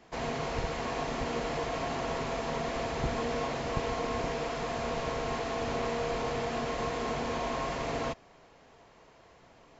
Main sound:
fan